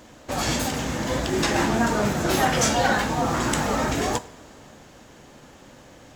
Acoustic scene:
restaurant